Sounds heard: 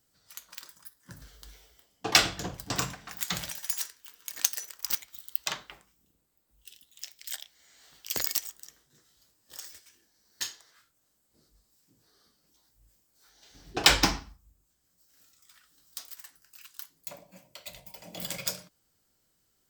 door open close, keychain